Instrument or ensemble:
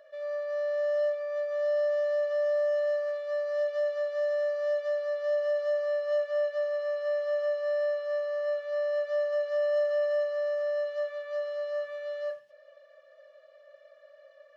baroque alto recorder